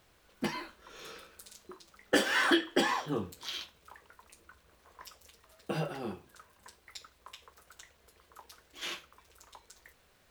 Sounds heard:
cough, respiratory sounds